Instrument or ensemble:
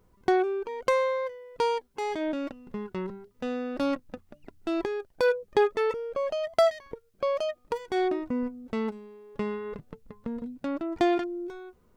acoustic guitar